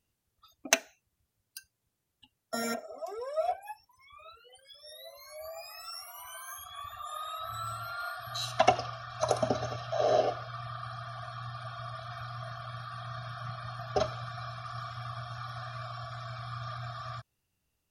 G-RAID Power on
My G-RAID external hard drive turns on.
I recorded this with my Logitech Webcam Pro 9000 in Audacity.
Note: The hard drive isn't as laud as the recording is. I amplified it a lot.
drive, G-RAID, hard